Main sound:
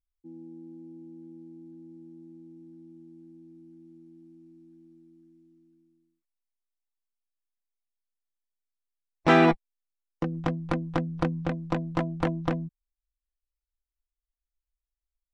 guitar